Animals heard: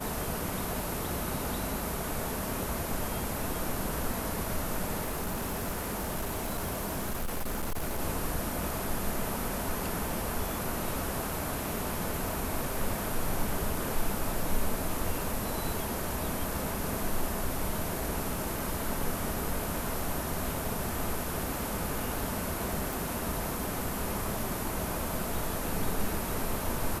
Hermit Thrush, Rock Wren, White-crowned Sparrow